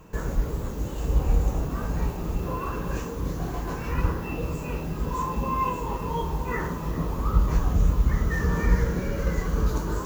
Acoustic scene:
residential area